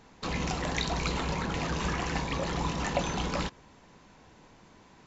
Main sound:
pump